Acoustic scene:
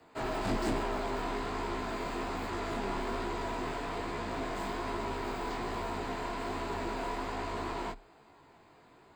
subway